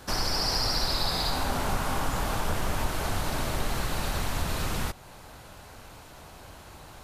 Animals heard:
Dark-eyed Junco, Pine Warbler